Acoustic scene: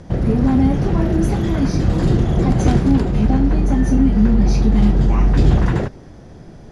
bus